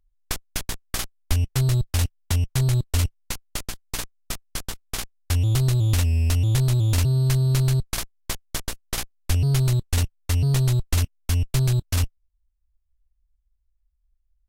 A loopable 8bit nes-soundfonted(?)